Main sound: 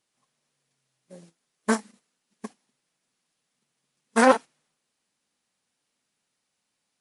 insect buzz